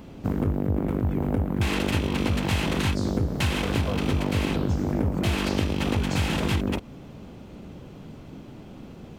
Music Loop 1
One shots and stabs for techno experimental or electronic sounds. Some loops some sound shots.
design, electronic, experimental, granular, groovy, improvised, loop, music, rhythmic, sound, stabs, techno